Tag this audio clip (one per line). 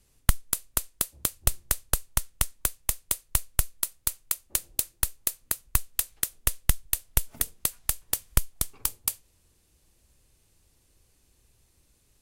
clicks
electric
kitchen